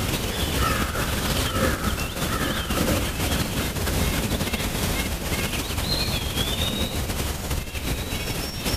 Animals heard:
American Crow, Black-throated Green Warbler, Eastern Wood pewee, Red-breasted Nuthatch, Scarlet Tanager